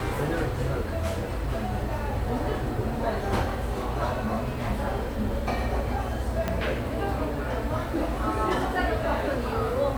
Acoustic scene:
cafe